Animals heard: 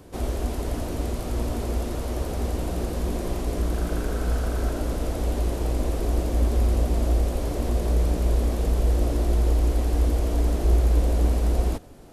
Downy Woodpecker